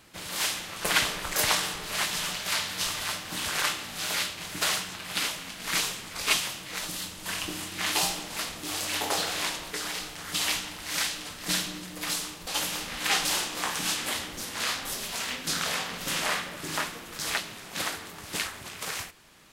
My wife and I walking through a tunnel built for pedestrians at Big Sur Pfeiffer Beach Park.
big-sur, california, national-park, steps, tunnel, walking